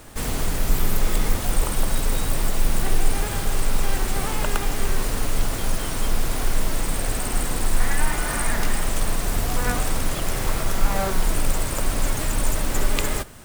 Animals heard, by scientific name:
Chorthippus vagans